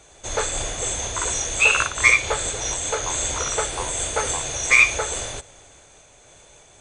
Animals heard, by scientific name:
Boana albomarginata, Boana faber, Phyllomedusa distincta